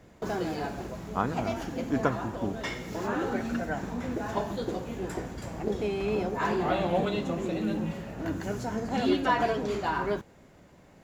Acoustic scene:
restaurant